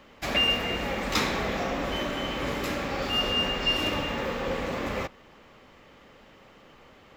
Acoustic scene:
subway station